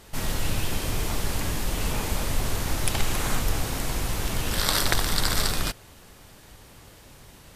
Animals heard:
Red-eyed Vireo